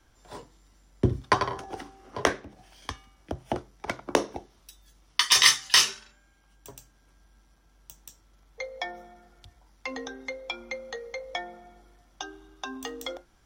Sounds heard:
cutlery dishes, phone ringing